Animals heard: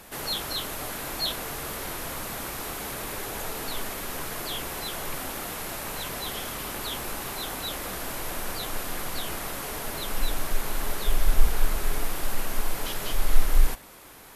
Gray-crowned Rosy-Finch